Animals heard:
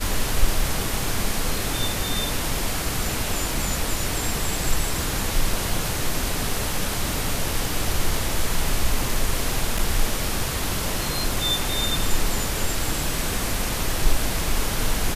Golden-crowned Kinglet, Mountain Chickadee